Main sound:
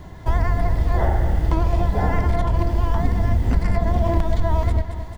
mosquito